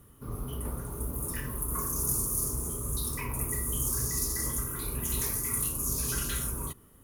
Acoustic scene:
restroom